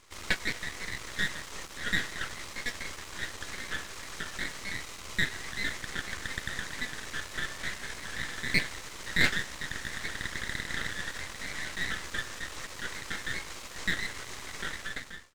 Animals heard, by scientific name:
Boana bischoffi